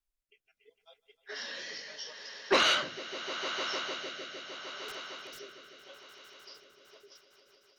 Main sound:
cough